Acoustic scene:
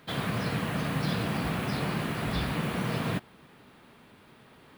park